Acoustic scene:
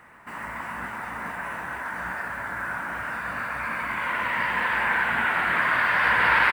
street